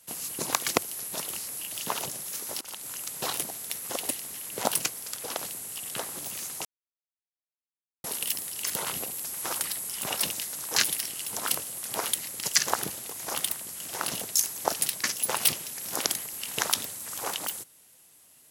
forest-walk-crickets
man walking in forest ambiance english talking crickets
ambiance, crickets, forest, man, walking